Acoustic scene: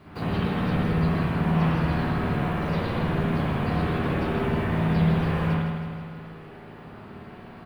park